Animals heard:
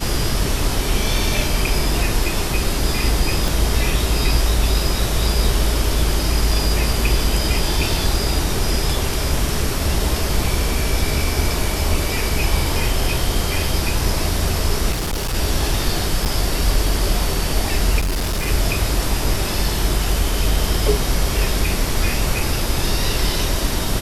unidentified bird